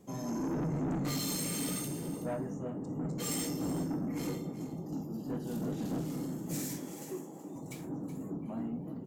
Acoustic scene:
subway